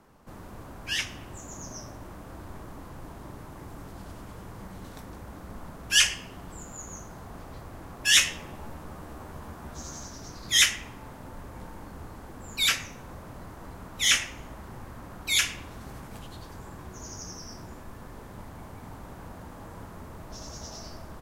Another recording with my latest toy: the Zoom H2, again with the build in microphones, this time a magpie had to "talk" into the recorder.